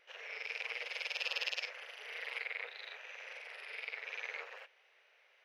Frogs croaking. Recorded at a pond in the "Gildehauser Venn", Germany.
Recorder: Zoom H4n
Mics used: 2x RØDE NT1-A (matched pair) in ORTF position.
ambiance, ambient, croak, croaking, field, field-recording, frogs, nature, pond, recording, stereo